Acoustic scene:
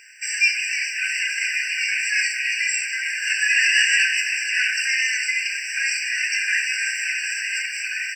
crowded indoor